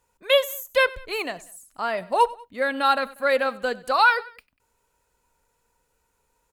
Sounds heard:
female speech and woman speaking, speech, human voice